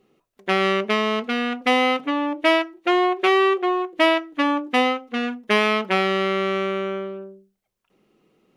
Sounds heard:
wind instrument and woodwind instrument, musical instrument, music